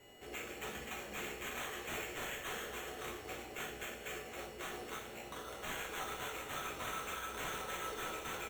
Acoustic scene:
restroom